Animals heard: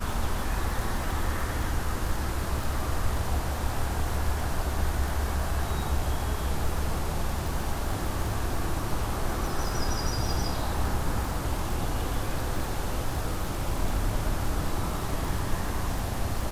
Black-capped Chickadee, Yellow-rumped Warbler